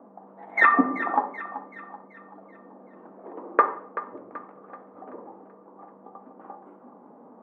domestic foley changing light bulbs at home
a person is replacing a dead light bulbs in a chandelier
squeaks and screw-in sounds
bulb, chandelier, domestic, fix, light-bulb, repair, replacing, screw, squeak